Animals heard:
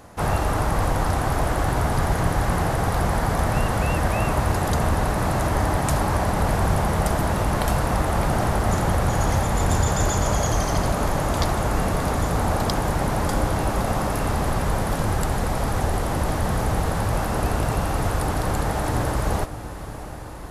Downy Woodpecker, Tufted Titmouse